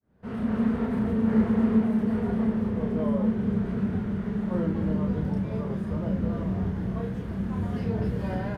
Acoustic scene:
subway